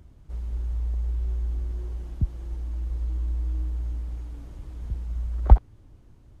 White Noise
Radio, effect, sample, White